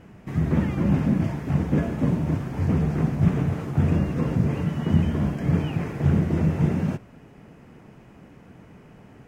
05-Carnival Band
Carnival in Copenhagen 9. juni 1984. Ambience recorded in mono on Nagra IS with a dynamic microphone, 3 3/4 ips. An amateur samba band plays in the street, sounds from audience is heard as well.
ambience, carnival, samba-band